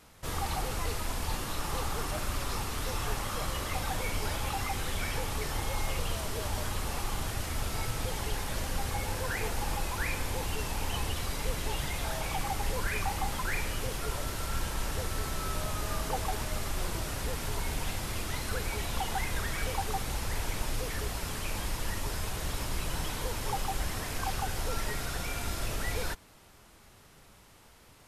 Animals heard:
Slate-colored Boubou